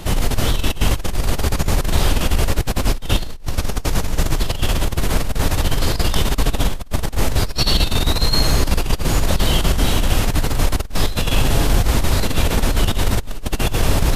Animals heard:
Eastern Wood pewee, Northern Parula, Red-eyed Vireo